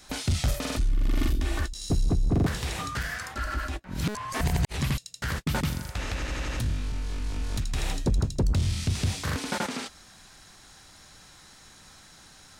BR Sequenced [converge] (2)
One of the sequenced sections of percussion, unaccompanied.
breakcore, beats, fast